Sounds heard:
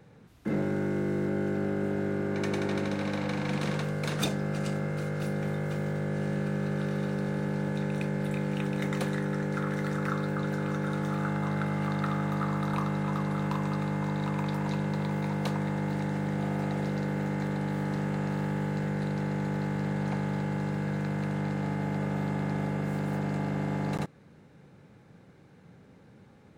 coffee machine